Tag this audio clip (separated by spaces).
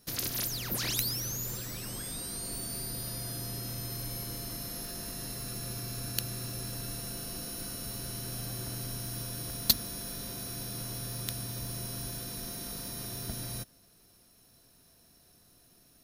alien beam beep computer digital ground high-pitch interference laser problems sci-fi signal space spaceship stereo turning-on ufo